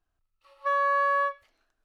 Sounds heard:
wind instrument and woodwind instrument, musical instrument, music